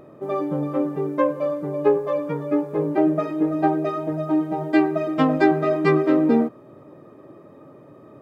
and......relax
melodic trance riff i created for one of my songs using a simple patch in sylenth